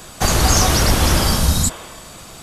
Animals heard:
Rufous-capped Warbler